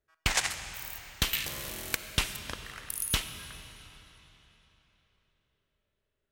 SnaredArtifacts 125bpm02 LoopCache AbstractPercussion
Abstract Percussion Loops made from field recorded found sounds
Abstract, Loops, Percussion